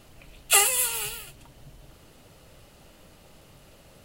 i randomly made a noise whit my mouth that sound like a silent fart while working on audacity. Randomness do bring new content